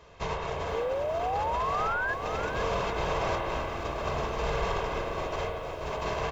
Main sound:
pump